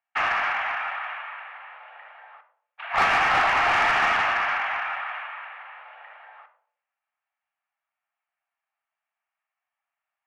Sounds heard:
water